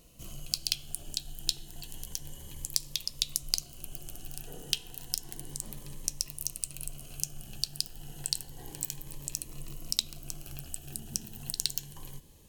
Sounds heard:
sink (filling or washing), domestic sounds and home sounds